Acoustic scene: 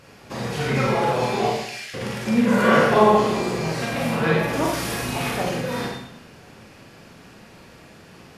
crowded indoor